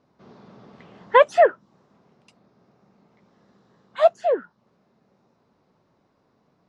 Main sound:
sneeze